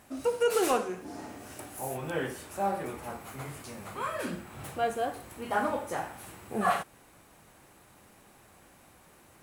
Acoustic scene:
crowded indoor